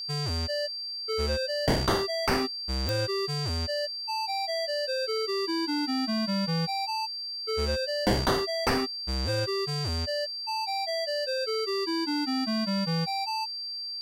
This sound is part of a series of Level sounds, sound effects, and more, all 8 bit and 80s theme